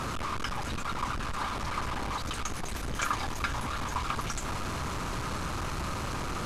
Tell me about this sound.
Water dripping, captured from under the sink. I filled the sink while holding a sponge on the drain, then let the water slowly escape down the pipe to record the texture. I do not remember if the water was warm or cold, please don't ask.